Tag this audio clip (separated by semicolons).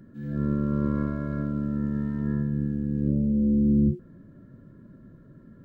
experimental; note; bowed; string; real